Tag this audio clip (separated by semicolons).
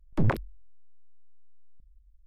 drum; bass